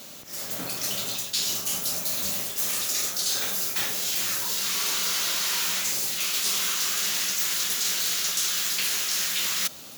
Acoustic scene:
restroom